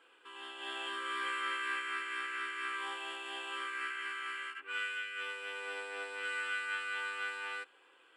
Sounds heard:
harmonica, musical instrument, music